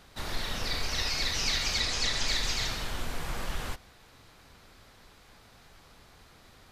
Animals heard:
Ovenbird, Red-eyed Vireo